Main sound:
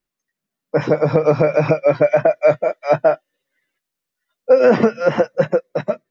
cough